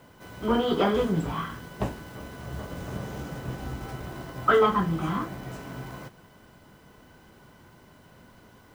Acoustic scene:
elevator